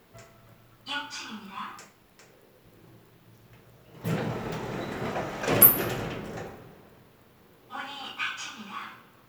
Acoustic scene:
elevator